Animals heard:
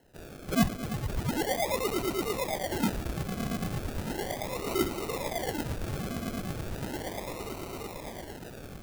African Black-headed Oriole